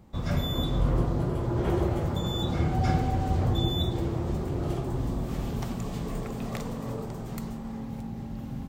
Elevator Noise - Attempt 2
Elevator ding and doors opening
closing, college, commercial-elevator, ding, door, doors, dorm-building, elevator, lift, machinery, opening